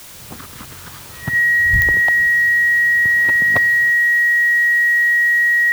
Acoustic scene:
park